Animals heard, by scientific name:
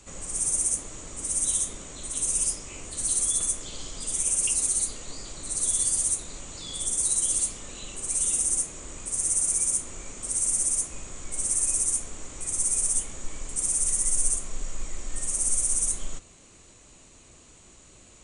Sphaenorhynchus surdus